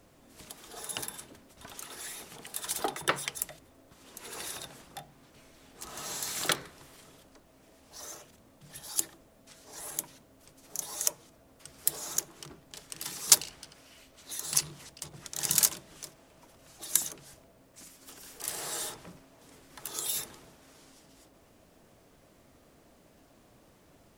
Cloths hangers sliding
Sliding cloths hangers in a closet
hangers, cloths, sliding, inside, closet